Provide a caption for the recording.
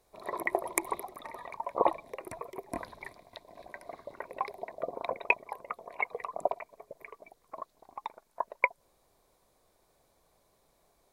A hydrophone recording of a stick being poked into the mud at the bottom of a pond to release some of the methane trapped within.Piezo hydrophone > Shure FP 24 > Sony PCM M10